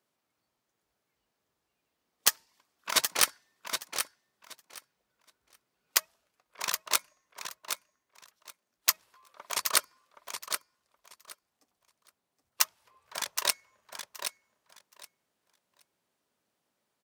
Winchester 1873, cock and dry fire
Cocking and dry-firing a 1873 Winchester rifle